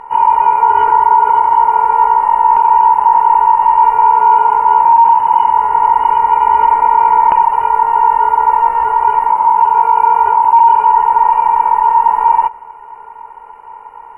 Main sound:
mosquito